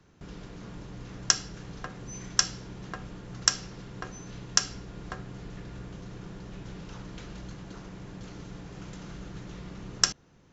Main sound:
valve